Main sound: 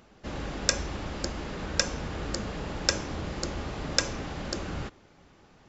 valve